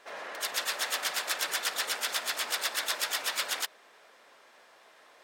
Mechanical alphanumeric flapboard signs have long been a standard fixture of airports and train station waiting rooms, but the technology is rapidly disappearing in favor of more moder (if also more soul-less) electronic displays. Also known as "Solari Boards" (most were made in Italy by Solari di Udine), the signs' familiar "clack clack clack" rhythm is sufficient to trigger an almost Pavlovian reflex in seasoned travelers the world over. This 34 second sample was captured on September 20, 2006 in the main waiting room of Amtrak's Philadelphia, PA (USA) 30th Street rail station as the train status board was being updated. Equipment used was a pair of MKH-800 microphones in a mid-side arrangement (hyper-cardioid and figure-8) and a Sound Devices 744T digital recorder. This recording has been mixed down to monaural and heavily low-cut processed to reduce ambient noise, and can be mixed as a sound effect over an existing dialog or ambient track.
mono, dial, airport, train-station, numbers, solari, low-cut, flap, board, flapboard, field-recording, waiting-room, processed, sign